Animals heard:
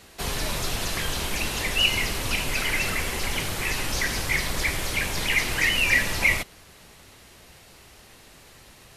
Yellow-whiskered Greenbul